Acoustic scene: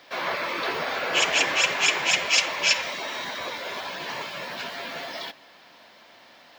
park